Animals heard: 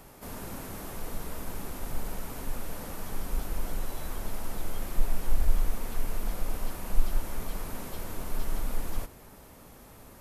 White-crowned Sparrow